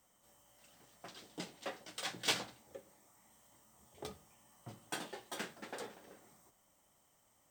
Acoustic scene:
kitchen